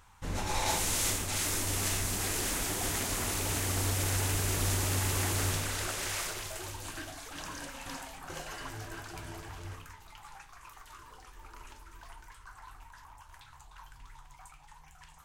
Saw for stones cooled with water
I recorded the sound in the studio of a sculptor Yves Dana. He saws blocks of marble that is cooled with water.
marble, stone, water